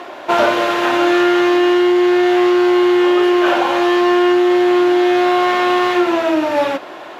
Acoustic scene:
cafe